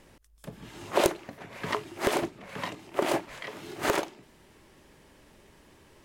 A cluttered drawer is being opened and closed very fast. Recorded with a Sony IC recorder.